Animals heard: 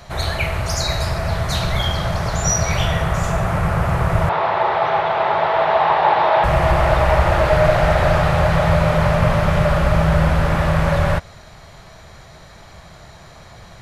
Gray Catbird, Ovenbird